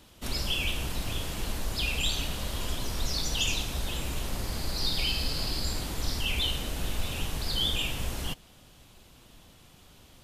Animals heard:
Chestnut-sided Warbler, Pine Warbler, Red-eyed Vireo